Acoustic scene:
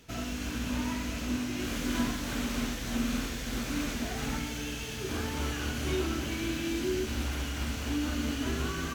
cafe